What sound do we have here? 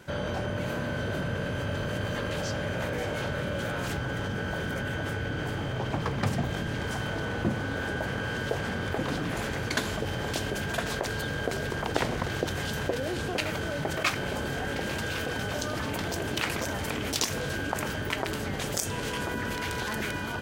20091217.16.tram.platform
a clock strikes, then noise of tram arriving to platform. Voices, feet dragging, and noise of tram car waiting for departure. Street noise in background. Recorded in Seville (Plaza Nueva) during the filming of the documentary 'El caracol y el laberinto' (The Snail and the labyrinth), directed by Wilson Osorio for Minimal Films. Sennheiser MKH 60 + MKH 30 into Shure FP24, Olympus LS10 recorder. Decoded to Mid Side stereo with free Voxengo VST plugin.
field-recording, seville, clock, platform, voices, tram, steps